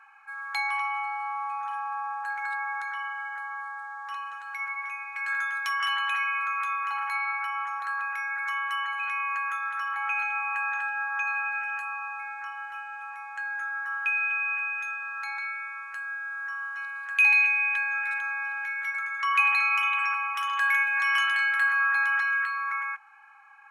barneys chimes
Windchimes
Recorded on Zoom H4n
bells, chimes, magical, windchimes